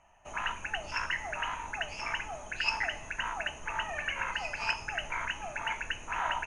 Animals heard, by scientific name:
Dendropsophus minutus, Leptodactylus podicipinus, Physalaemus albonotatus, Physalaemus cuvieri, Scinax fuscovarius